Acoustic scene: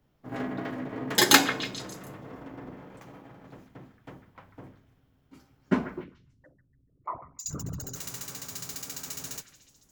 kitchen